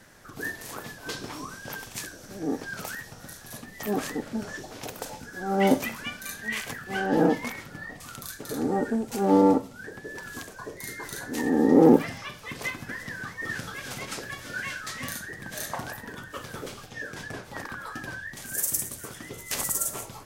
Ambiance sonore réalisé le 20 mars 2013 par la classe de Jérôme Euphrosine au Lycée Français de Barcelone avec l'intervenant de musique José Carrasco.
animals, storm, Jungle, rain